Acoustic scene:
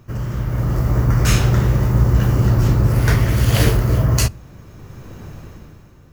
crowded indoor